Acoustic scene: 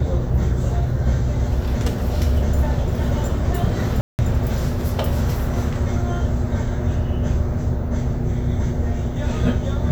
bus